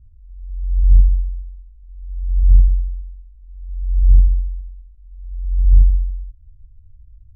A low bassy throb created using Audacity. I initially used the 'Risset drum' creator. Then randomly altered pitch and speed, increased the bass, then copied and pasted repeats.